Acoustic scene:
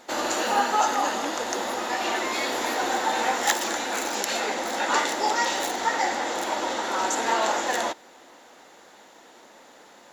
crowded indoor